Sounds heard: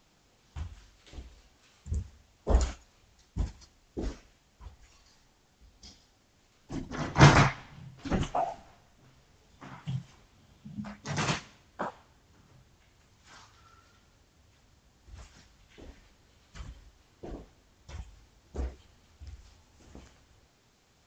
footsteps, window open close